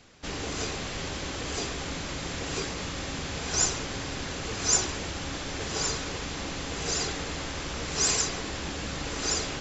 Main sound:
slide rail